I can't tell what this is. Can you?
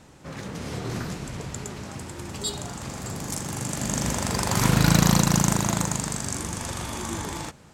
street busy scooters, people, Ouagadougou, Burkina Faso, Africa
Africa, busy, mopeds, people, scooters, street